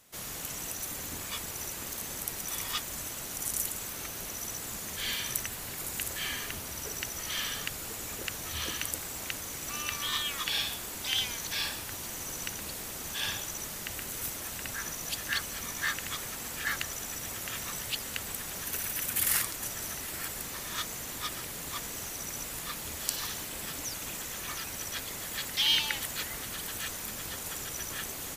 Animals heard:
Egyptian Goose